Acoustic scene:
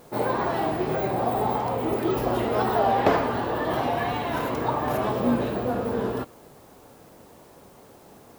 cafe